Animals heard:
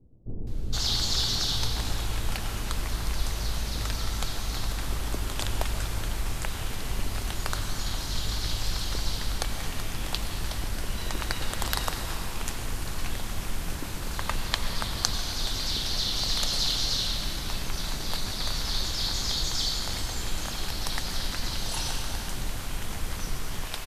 Blackburnian Warbler, Blue Jay, Eastern Chipmunk, Ovenbird, Red-eyed Vireo, Wood Thrush